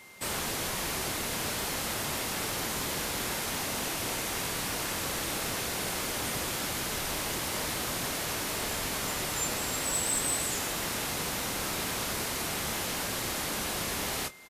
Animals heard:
Golden-crowned Kinglet